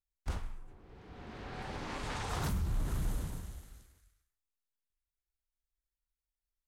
Mage FireBall Skill
Pyroblast, spell, effect, mage, Flamestrike, Blast, flame, Ignite, burn, fire, fireball, burning, Scorch